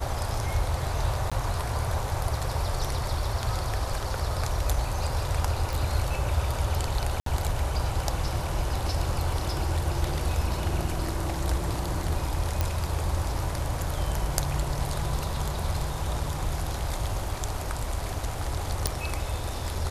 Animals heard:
Northern Flicker, Red-winged Blackbird, Swamp Sparrow, Yellow-rumped Warbler